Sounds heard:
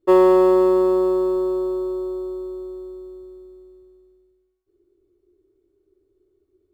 acoustic guitar, guitar, plucked string instrument, musical instrument, music